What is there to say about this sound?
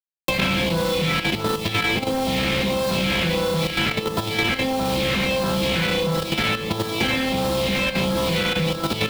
C Guitar Lead
95 BPM Guitar lead in C. 4 loop-able measures of electric lead guitar. Made in Soundtrap as a MIDI track.